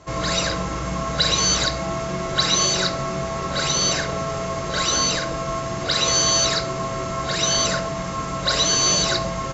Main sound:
slide rail